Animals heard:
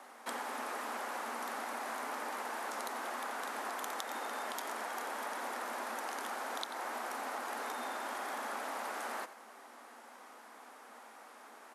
Black-capped Chickadee